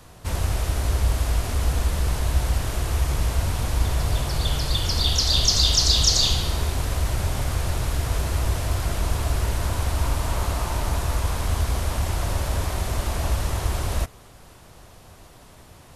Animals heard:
Ovenbird